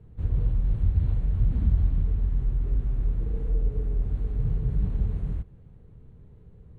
horror windy ambiance
2 windy ambiance recorded by Blue Spark and Steinberg UR22 + white noise and 3 plugin
bogey, atmos, cinematic, amb, atmo, fx, ambiance, terrifying, creepy, movie-fx, wind, ambient, background-sound, Gothic, haunted, soundscape, general-noise, terror, atmosphere, windy, background, movie, atmospheric, weird, horror, ambience, white-noise